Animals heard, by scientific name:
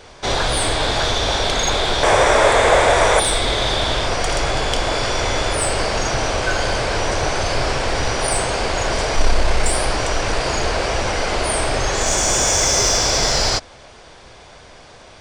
Leptodactylus notoaktites